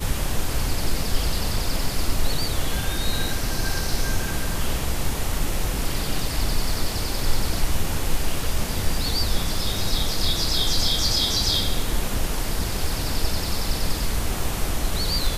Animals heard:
Black-throated Blue Warbler, Blue Jay, Dark-eyed Junco, Eastern Wood pewee, Ovenbird